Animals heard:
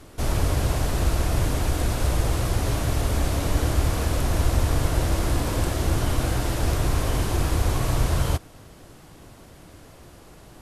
Canada Goose